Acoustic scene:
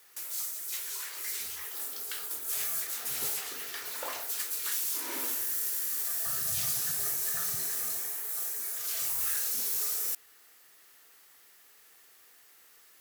restroom